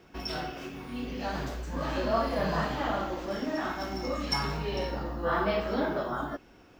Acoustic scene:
crowded indoor